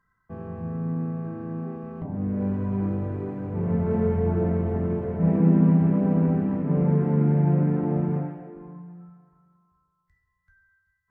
Loops -- Stargaze Movement
Loops I used for my short podcast series "Spoken Through." Made in ProTools.
quantized, loops, rhythmic